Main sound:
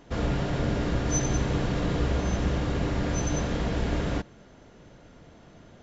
fan